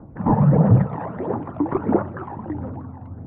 Fish Splashing Release 2
Splashing sounds of a fish being released back into the water
fish, fish-release, fish-return, splash, water